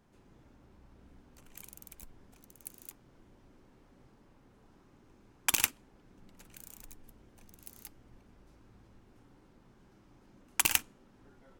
Shooting and winding a Pentax 6x7 medium format camera. It has a huge shutter mechanism and the whole camera moves when it fires.